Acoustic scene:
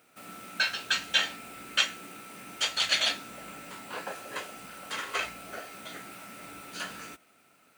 kitchen